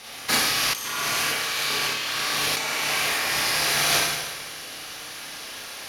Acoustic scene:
kitchen